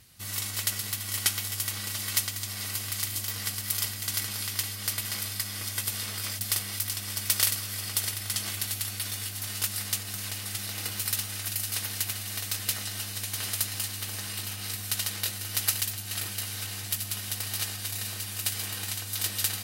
Welding 3 continious
Welding sounds made by welding with the electric current.
welder, jump, noise, electric, work, metal, spark, weld, welding, powerup, power, electrode